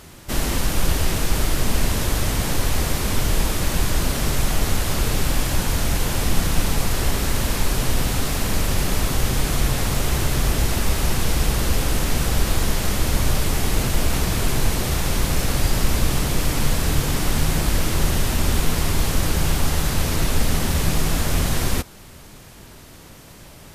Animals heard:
Black-throated Green Warbler